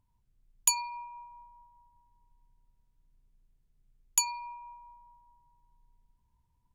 200809-WINE GLASS STRIKES 1
-Wine glass strikes
beverage, clank, clanking, clanks, dish, dishes, drink, drinks, glass, strike, strikes, striking, wine